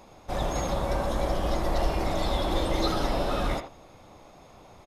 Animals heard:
American Crow, Red-winged Blackbird